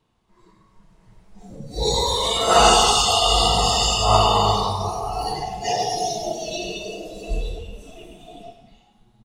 Ghastly Groan
I turned a corny "grr" into this.